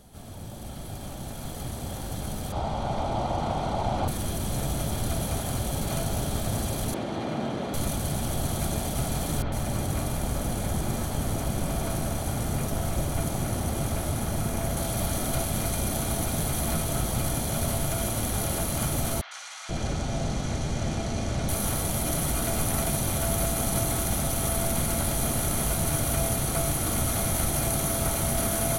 A kettle coming to a boil
boiling-water, kettle, gas-oven, steam